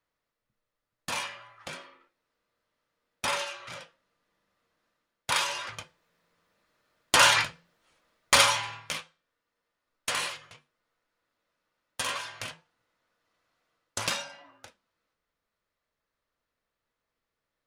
Dropped Metal Sheet
Metal sheet hitting floor and bouncing a little. Actually used a cookie sheet and hit it with skillet.